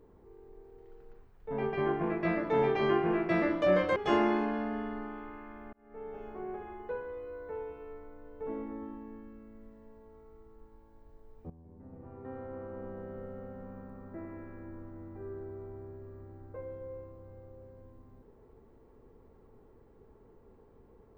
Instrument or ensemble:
solo piano